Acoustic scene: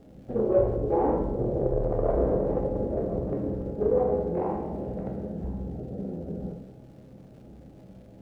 elevator